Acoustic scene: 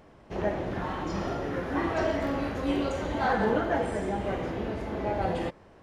subway station